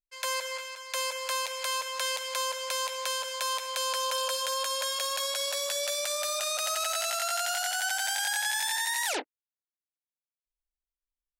A synth rise perfect for that ultimate dance floor drop
FX, Sample, UK-Hardcore, Hard-Dance, Electric, Electric-Dance-Music, Effect, EDM, Hardstyles, Dane